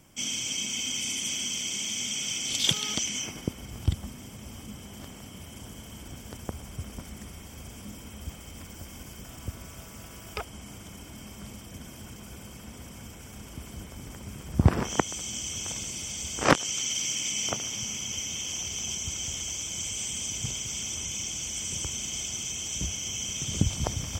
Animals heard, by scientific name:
Orchelimum silvaticum